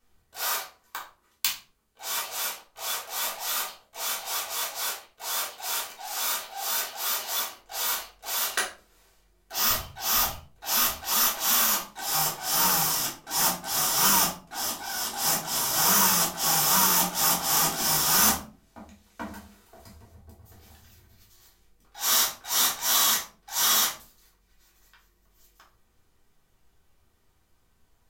electric screwdriver ST
electric screwdriver various speeds
screwdriver, robotic, mechanical, machine, drill, machinery, tools, robot